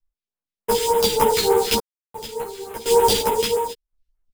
Christmas Bells 1
Christmas stuff can never come too early, right? This is a bell melody for holiday songs. It's really cool-sounding. This sound was created with Groovepad.
dance, edm, holiday, jolly, santa-clausxmas, techno, wintermerry